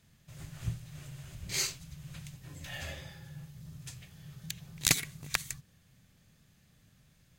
Bathroom wash face
Someone washes his face in a bathroom.